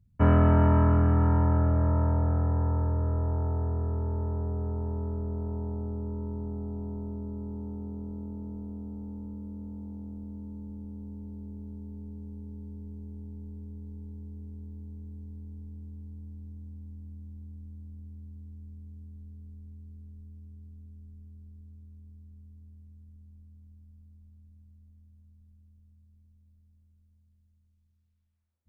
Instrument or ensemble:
grand piano